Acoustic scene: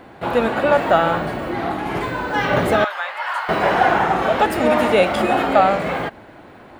crowded indoor